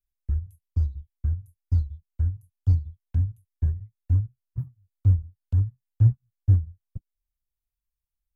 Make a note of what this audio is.
minimal-fullrange
One full octave of a messed up bass synth thing. Used LFO and a low-pass filter.
lfo, tech, loop, minimal, bass, synth